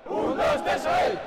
shout 1,2,3, sabadell3
Vocal energy sound saying the name of the club recorded after the match with the whole basketball team.